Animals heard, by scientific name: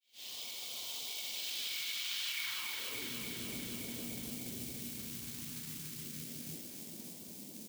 Oecanthus rileyi